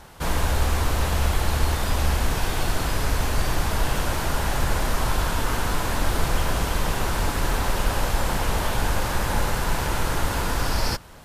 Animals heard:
Pine Warbler, Winter Wren